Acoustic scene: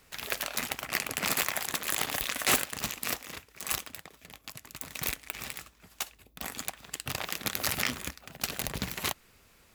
kitchen